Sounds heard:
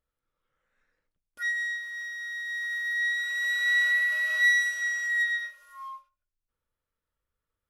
wind instrument and woodwind instrument, musical instrument, music